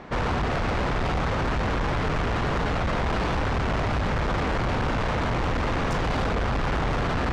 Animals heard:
unidentified bird